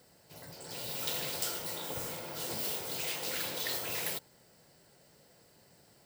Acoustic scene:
restroom